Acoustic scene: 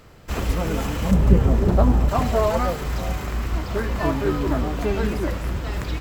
street